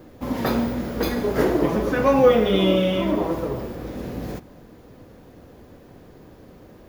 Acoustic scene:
cafe